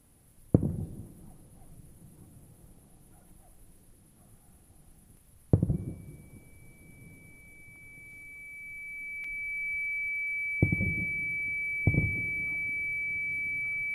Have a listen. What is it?
Some firework cracks in the distance in open field. A good basis for a sound track that gives an impression of a war or fighting in the background. Mix it with lower pitched versions and you get more variation in size of the weapons.